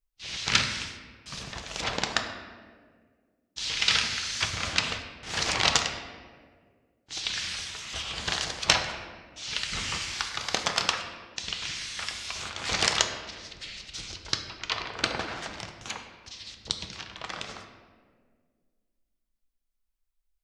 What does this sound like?
Turning pages / Pasando páginas
Some takes on page turning. Recorded with a big diaphragm mic and a cheap pre.
Algunas tomas pasando páginas de un libro. Grabadas con un micrófono de gran diafragma y un previo barato :)
book, libro, page, pages, pagina, paginas, papel, paper, turn, turning